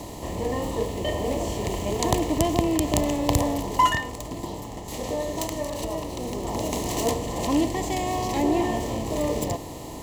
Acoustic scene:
crowded indoor